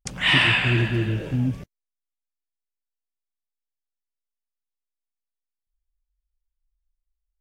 Recorded onto a minidisc at a protest to save Anvil hill in Australia from more mining endevours. The after sound of a man drinking mineral water.
water, raw